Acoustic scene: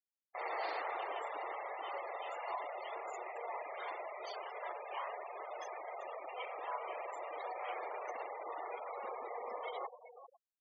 subway